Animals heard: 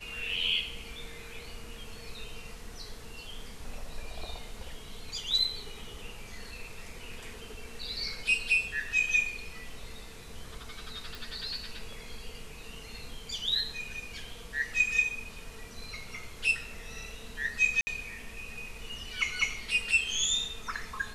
Apapane, Hawaii Akepa